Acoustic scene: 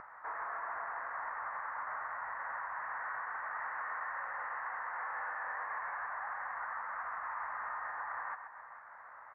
street